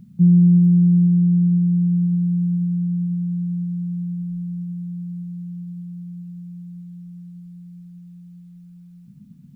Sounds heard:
piano, keyboard (musical), musical instrument, music